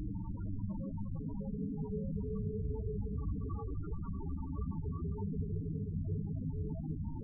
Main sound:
valve